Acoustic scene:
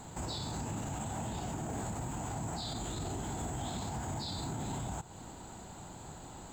park